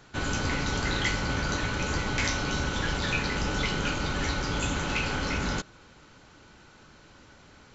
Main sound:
pump